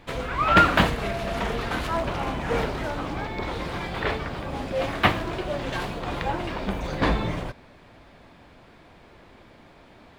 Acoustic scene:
crowded indoor